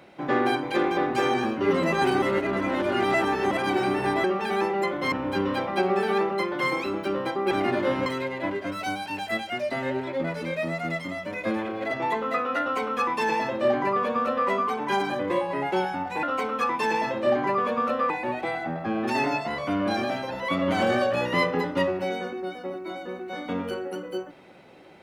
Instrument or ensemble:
accompanied violin